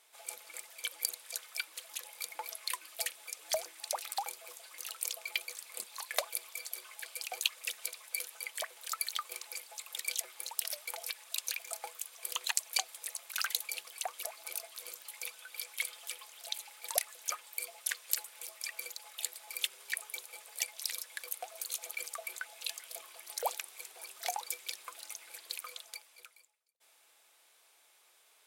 Medium Speed, Irregular Dropping Water
Single Small Fountain recording, with Zoom H4